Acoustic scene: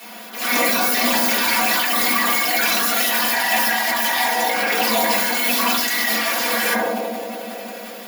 kitchen